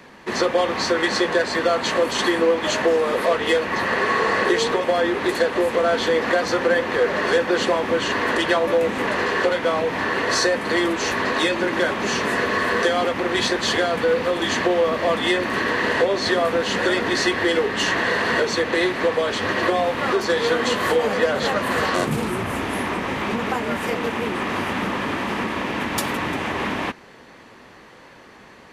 a train trip from évora to lisboa